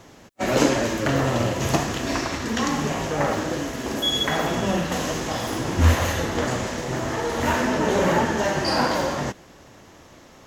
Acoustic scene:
subway station